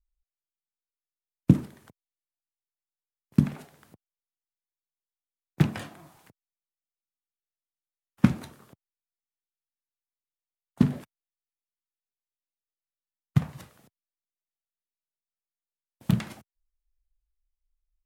Heavy Footsteps on Staircase Landing Wearing Brogues
Recording of me walking heavily on a staircase landing whilst wearing brogues.
Low frequency thumping against carpeted wooden floorboards.
Recorded with a Zoom H4N Pro field recorder.
Corrective Eq performed.
This could be used for the action the sound suggests, or for someone walking over other instances of carpeted wooden floors.
walking, footstep, brogues, wood, heavy, wooden, footsteps, staircase-landing, carpet, carpeted, dress-shoes, staircase